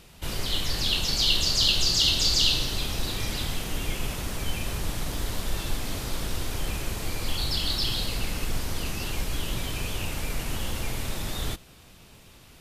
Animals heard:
American Robin, Black-throated Blue Warbler, Chestnut-sided Warbler, Mourning Warbler, Ovenbird, Scarlet Tanager